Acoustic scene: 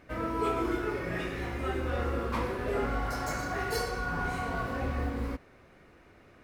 cafe